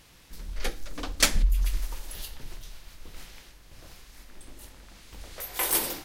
20091226.soft.door
keys turn twice in keyhole (reverberant stairwell), door opens, then closes softly (reverberations disappear). Keys are dropped on table, I'm home. Olympus LS10 internal mics
arrival, door, field-recording, frontier, home, opening